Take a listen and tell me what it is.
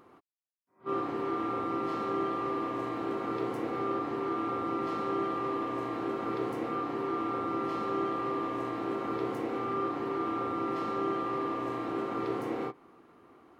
MITSUBISHI IMIEV electric car IDLE hum
electric car IDLE hum
car, electric, hum